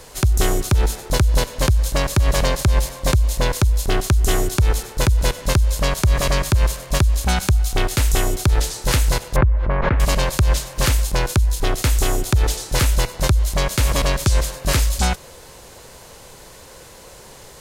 House Music Loop
Has 2 full bars.